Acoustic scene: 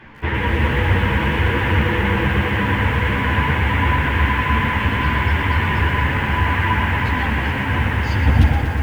car